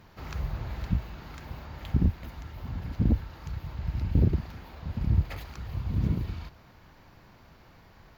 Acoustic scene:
street